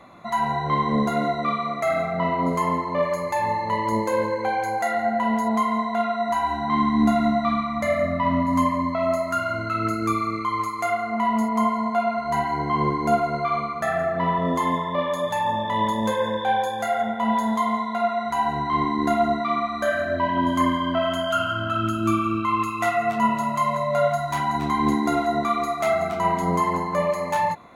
Hello and welcome!
Before creating my game, I've created music.
Unfortunately, it turned out that the created music does not match the atmosphere of the game I'm working on in any way.
If you think that the soundtracks might be useful to you, please use it!
I am 1 dev working on the game called Neither Day nor Night.
Check it out!
(And preferably a link to the Steam or Twitter if possible!)
Enjoy, and have a good day.
#NeitherDaynorNight #ndnn #gamedev #indiedev #indiegame #GameMakerStudio2 #adventure #platformer #action #puzzle #games #gaming